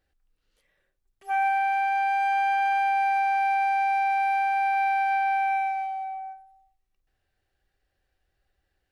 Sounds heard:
wind instrument and woodwind instrument, musical instrument, music